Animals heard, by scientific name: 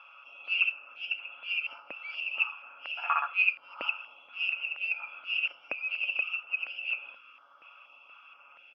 Dendropsophus minutus, Dendropsophus nanus, Phyllomedusa sauvagii, Pithecopus azureus, Scinax fuscovarius